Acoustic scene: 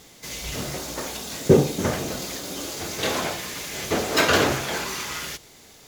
kitchen